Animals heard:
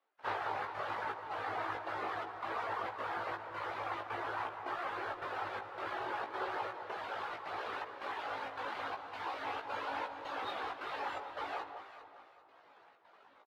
Song Sparrow